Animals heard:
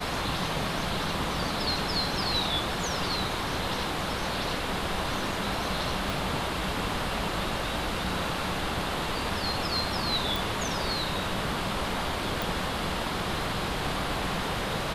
Cabanis's Ground-Sparrow